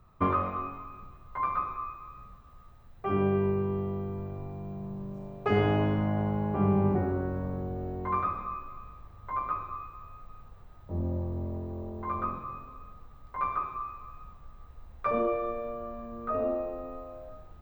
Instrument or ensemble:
solo piano